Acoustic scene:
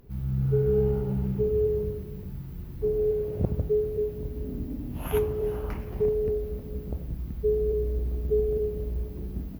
elevator